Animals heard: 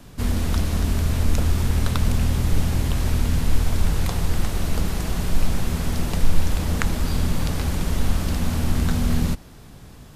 Black-throated Green Warbler, Hairy Woodpecker